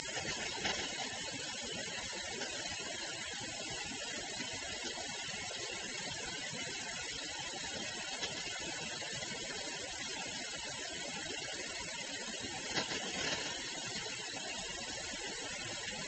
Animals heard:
Black-throated Blue Warbler, Golden-crowned Kinglet, Winter Wren